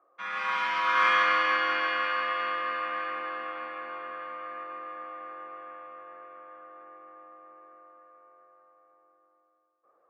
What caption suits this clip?
Bowed cymbal recorded with Rode NT 5 Mics in the Studio. Editing with REAPER.